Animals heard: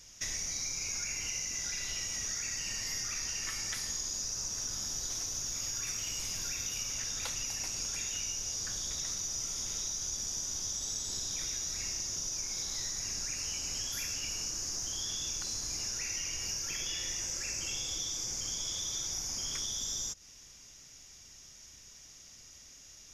Buff-breasted Wren, Hauxwell's Thrush, Rufous-fronted Antthrush, Thrush-like Wren